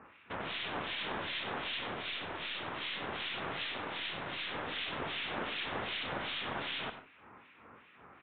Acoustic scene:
street